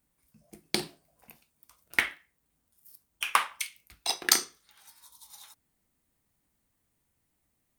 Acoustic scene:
restroom